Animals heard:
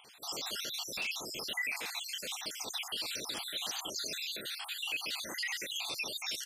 American Robin, Indigo Bunting, Ovenbird, Red-eyed Vireo